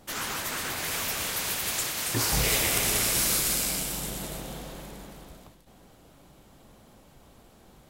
Dissolve metal spell
I used this sound as a rust spell dissolving someone's powered armor suit.
Combination of two sounds found on freedsound and mixed using audacity. I stretched and reverbed and probably other things.
disintegrate, dissolve, effect, game, game-sound, magic, magical, rpg, SFX, spell, wizard